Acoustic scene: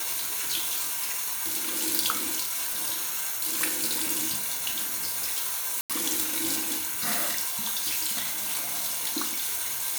restroom